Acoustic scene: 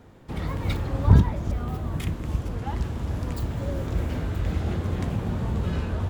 residential area